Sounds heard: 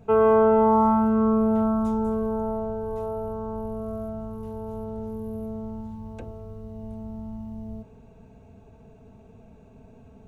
piano, keyboard (musical), musical instrument, music